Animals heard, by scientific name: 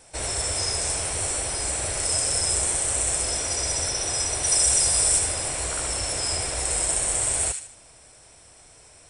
Phyllomedusa distincta